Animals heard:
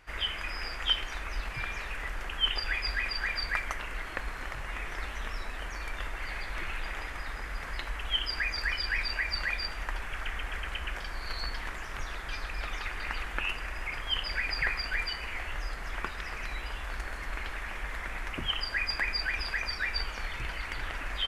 Apapane, Red-billed Leiothrix, Warbling White-eye